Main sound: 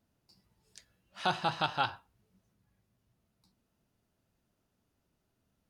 laughter